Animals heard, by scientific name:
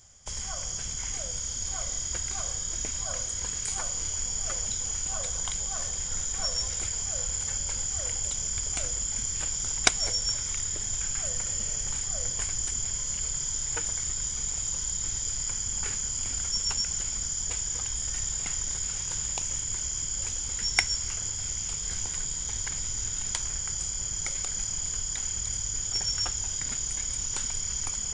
Physalaemus cuvieri